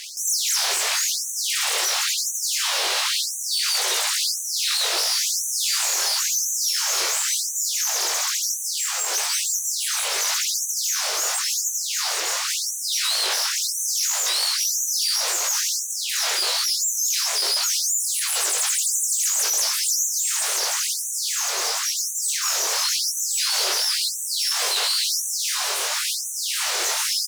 20080320.farm.ambiance.1
spring atmosphere at a farm near Carcabuey, Cordoba (S Spain). You hear lots of birds singing and motors (tractors) in background